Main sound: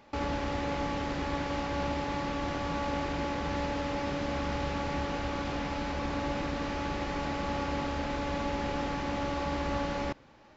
fan